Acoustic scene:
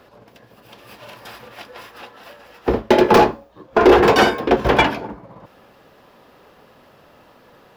kitchen